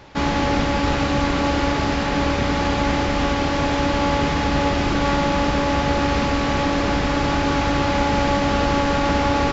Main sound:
fan